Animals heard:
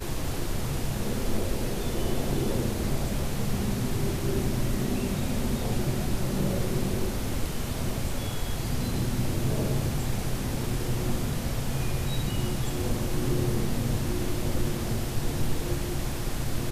Hermit Thrush